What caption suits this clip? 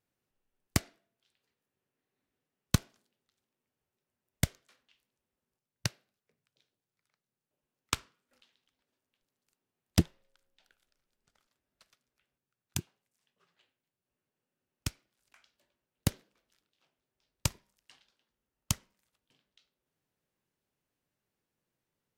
Punch Pack
A number of punches, recorded with zoom h5 using a cabbage